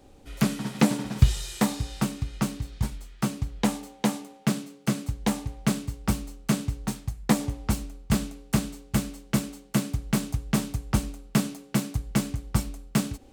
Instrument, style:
drum kit, soul